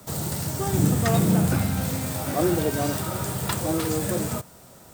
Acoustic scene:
restaurant